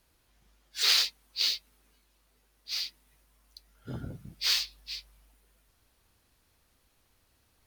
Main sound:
sniff